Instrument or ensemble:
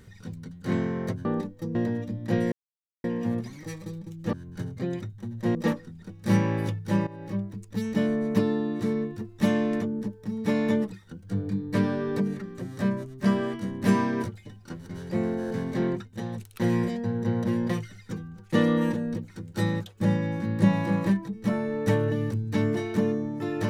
acoustic guitar